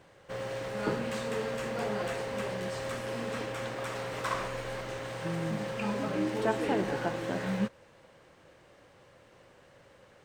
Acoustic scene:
crowded indoor